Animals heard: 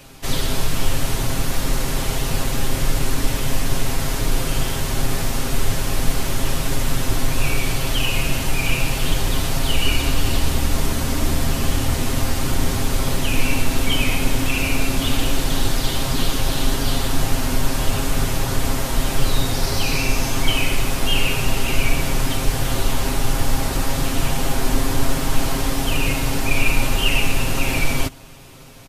American Robin, Black-throated Blue Warbler, Ovenbird